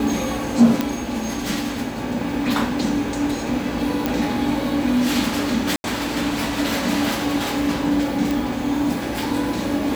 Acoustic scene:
cafe